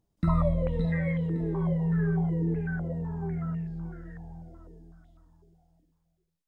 fade down echo psycedelic e
A low e played on zynaddsubfx. Psychedelic space fx in stereo.